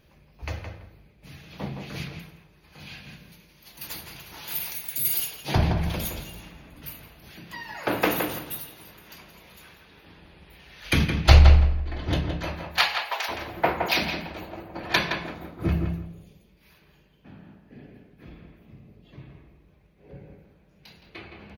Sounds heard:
door open close, footsteps, keychain